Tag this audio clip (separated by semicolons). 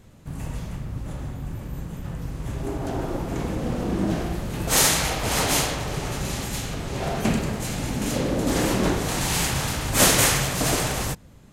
automatic-door; cart